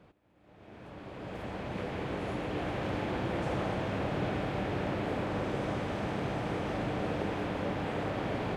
808 St Pancras ambience 2
The general sounds and ambience of a large station - in this case London St Pancras, now beautifully refurbished and with a direct Eurostar connection to Paris and beyond.
ambience, atmosphere, field-recording, london, platform, station, st-pancras, train